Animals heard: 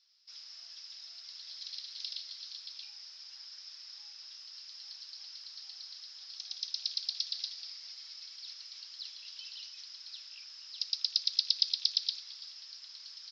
Emerald-spotted Wood-Dove